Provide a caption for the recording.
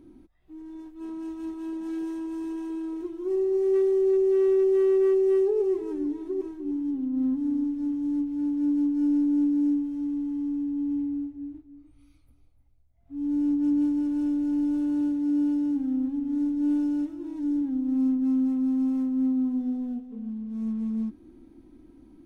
Native American Style A3 Bamboo Flute
I warm up with a few runs around one minute. I was working with my interface and laid this sample down. It is a Native American Style Flute made of bamboo with a fundamental note of A3. Thought I would stick it on here to give back a little.
Flute, A3, Low, Native, Bamboo